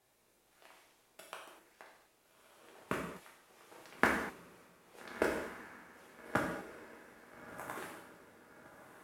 I recorded sound of trying to break an ice on the pond in the forest.